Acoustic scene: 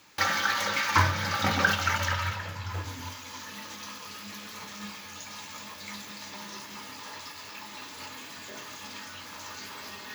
restroom